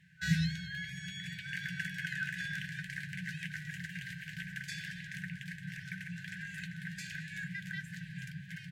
gralles el gegant del pi